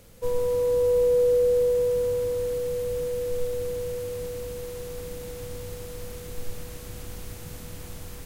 upright choiseul piano multisample recorded using zoom H4n
piano, multisample, choiseul, upright